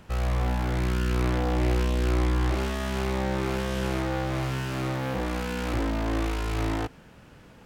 Lead MiniBrute
A Lead played by hand with the minibrute synthetizer